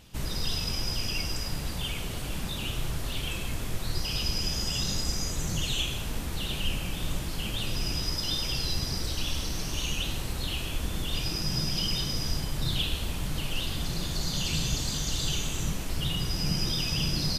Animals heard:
Black-and-white Warbler, Black-throated Blue Warbler, Dark-eyed Junco, Ovenbird, Red-eyed Vireo